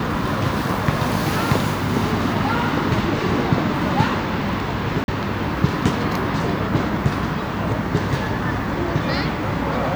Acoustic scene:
residential area